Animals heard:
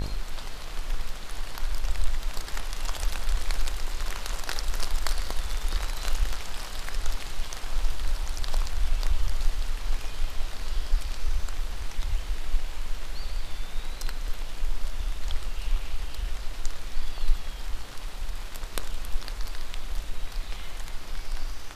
Eastern Wood pewee